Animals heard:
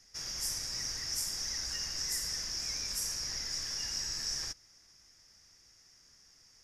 Hauxwell's Thrush